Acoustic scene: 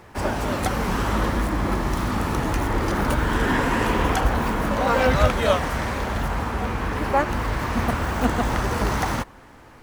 street